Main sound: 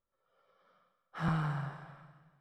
sigh